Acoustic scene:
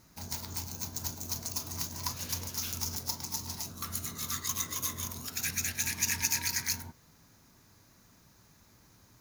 restroom